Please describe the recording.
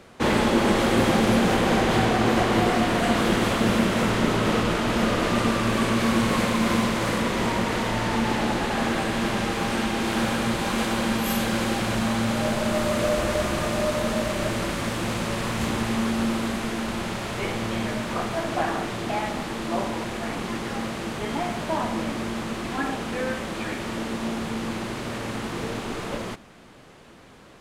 New York City NYC N Train arrives and leaves
I think this was recorded at the 28th Street Station in Manhattan